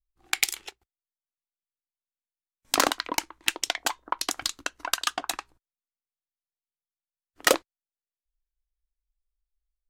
TIN CAN CRUSH
Stereo recording of a tin can being crushed.
Stereo Matched Oktava MC-012 Cardioid Capsule XY Array.